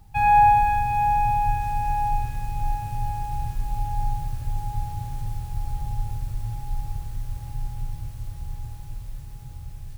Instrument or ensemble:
grand piano